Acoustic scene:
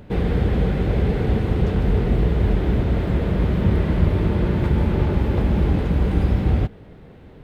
subway